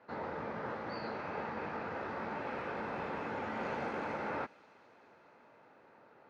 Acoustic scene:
residential area